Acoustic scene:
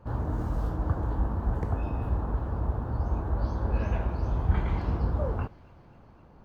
park